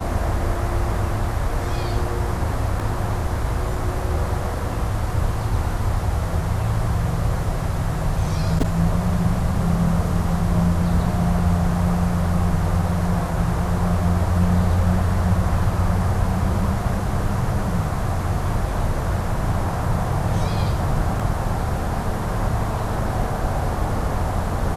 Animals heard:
Gray Catbird